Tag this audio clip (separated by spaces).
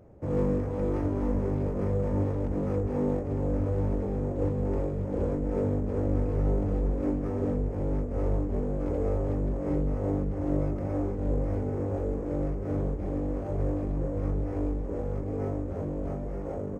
Cello processed aggressive